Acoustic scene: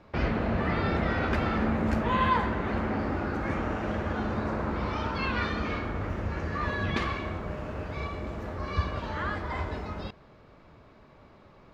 residential area